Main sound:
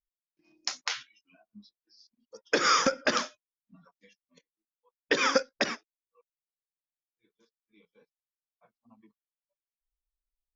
cough